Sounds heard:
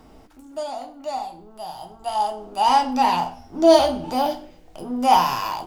speech, human voice